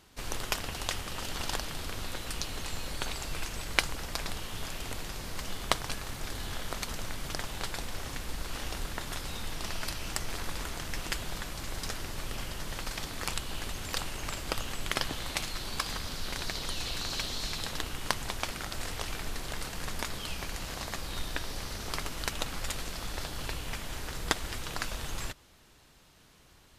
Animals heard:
Black-throated Blue Warbler, Blackburnian Warbler, Ovenbird, Yellow-rumped Warbler